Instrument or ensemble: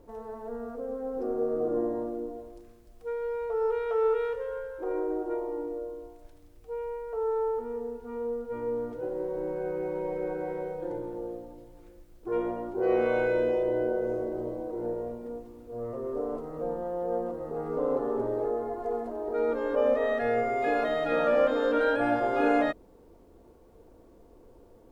wind octet